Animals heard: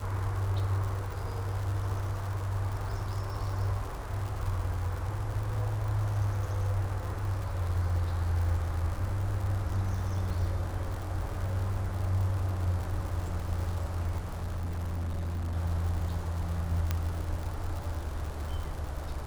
Red-winged Blackbird, Yellow Warbler